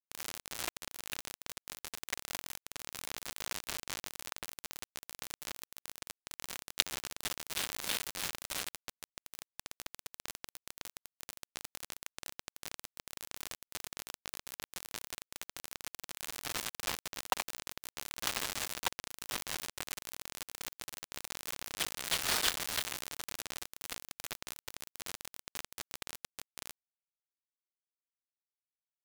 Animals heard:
Ovenbird